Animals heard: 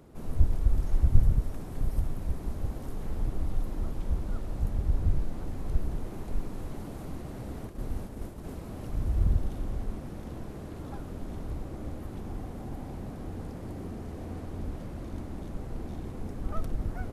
Canada Goose